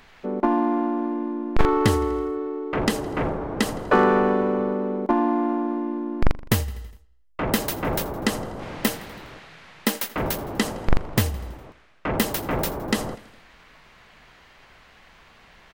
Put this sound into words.
lo fi
bass, beat, bpm, drum, fi, loop, kick, lo